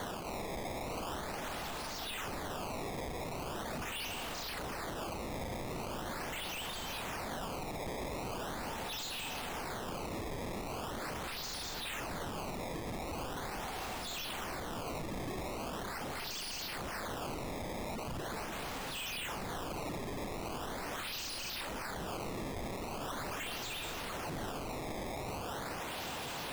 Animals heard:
Chimney Swift, Chipping Sparrow, Red-eyed Vireo